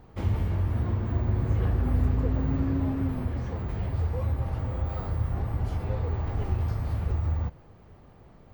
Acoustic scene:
bus